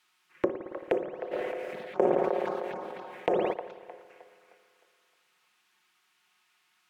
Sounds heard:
fireworks, explosion